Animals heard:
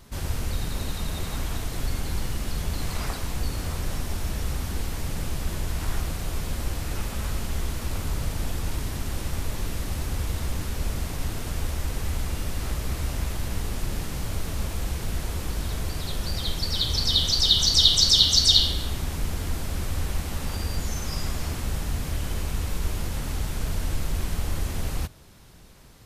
Hermit Thrush, Ovenbird, Winter Wren